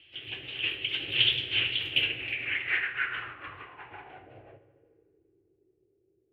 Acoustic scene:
kitchen